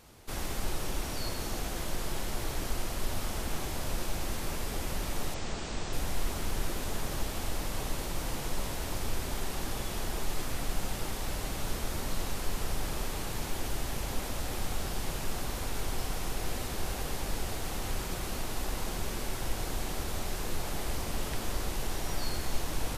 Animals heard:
Black-throated Green Warbler